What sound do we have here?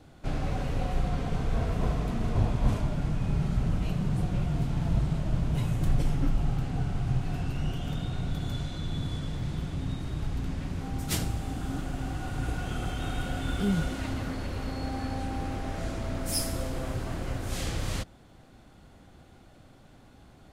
Subway train ride. Car interior.
subway, train